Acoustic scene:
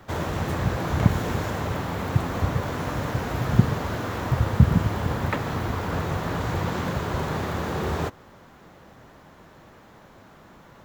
residential area